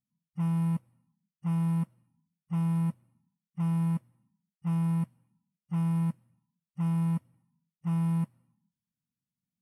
An Iphone vibrating on a table.